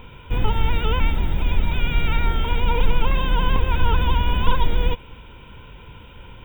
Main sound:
mosquito